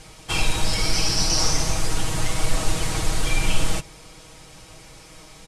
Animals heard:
American Robin, Black-throated Blue Warbler